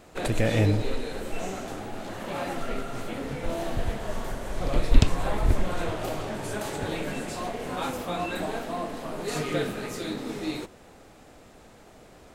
Walking in and around busy exhibition in Tate Britain
Gallery, Footsteps, Ambience, Art